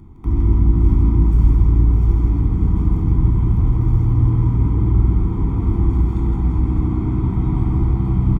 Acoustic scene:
bus